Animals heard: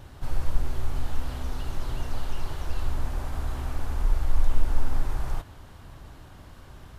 Ovenbird, Tufted Titmouse